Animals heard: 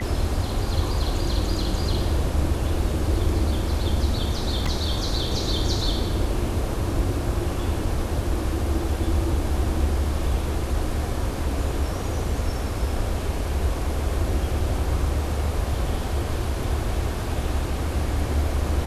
Ovenbird